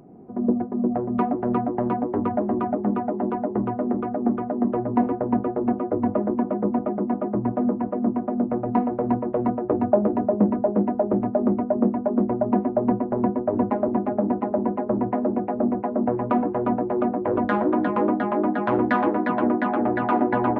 Acid modulation
session, jam, ableton, acid, synth, electronic, rhythmic